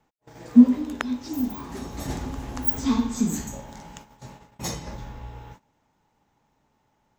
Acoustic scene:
elevator